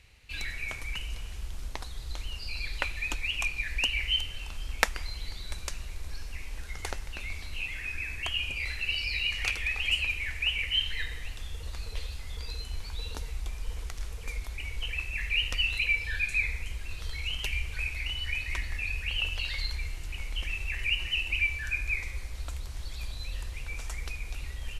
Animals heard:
Hawaii Amakihi, Red-billed Leiothrix, Warbling White-eye